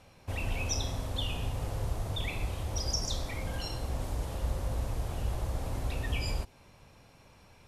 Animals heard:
Gray Catbird